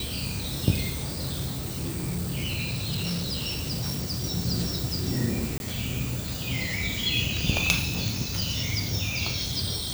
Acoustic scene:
park